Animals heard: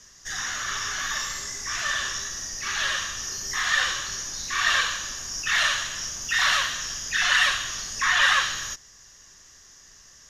Gilded Barbet, Mealy Parrot, Rufous-fronted Antthrush